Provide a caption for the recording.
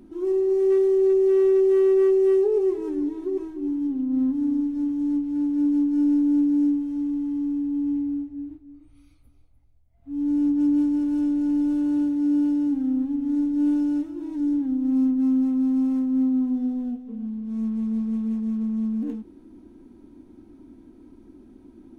Native American Style A3 Bamboo Flute
I warm up with a few runs around one minute. I was working with my interface and laid this sample down. It is a Native American Style Flute made of bamboo with a fundamental note of A3. Thought I would stick it on here to give back a little.
Flute, A3, Low, Native, Bamboo